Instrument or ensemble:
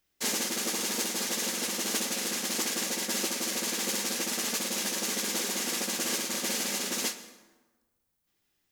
snare drum